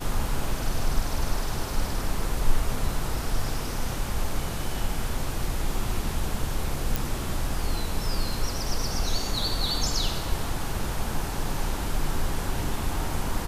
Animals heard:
Black-throated Blue Warbler, Blue Jay, Chipping Sparrow, Hooded Warbler